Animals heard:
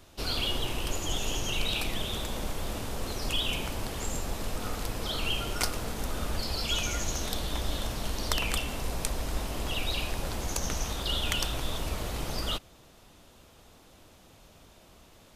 American Crow, Black-capped Chickadee, Red-eyed Vireo, Rose-breasted Grosbeak